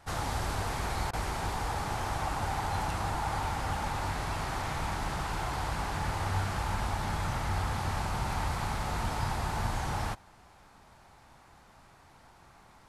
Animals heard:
Gray Catbird